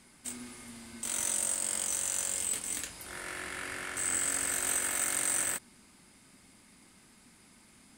worker cutting grooves wall puncher
Worker cutting grooves wall using puncher.
Recorded 2012-10-01 01:30 pm.
hammer, grooves, puncher, wall, worker, pneumatic, rumble, noise, cutting